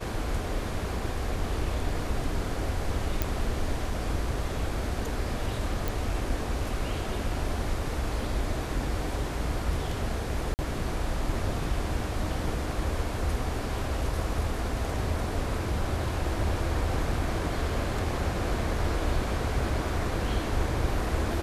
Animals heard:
Great Crested Flycatcher